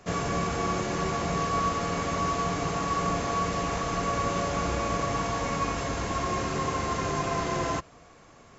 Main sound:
fan